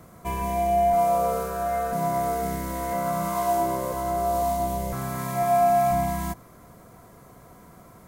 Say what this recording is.
Short tune I made while messing around with music for podcasting. All made in ProTools.
Transition, Ambiance, Ambient, mood, atmosphere, Sound-Design, Loop, Podcast